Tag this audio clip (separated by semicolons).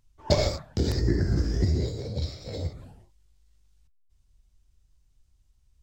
alien; big; character; choked; creature; demogorgon; design; disgusting; experimental; fi; flam; greave; monster; saliva; sci; sounds; troll; ufo; who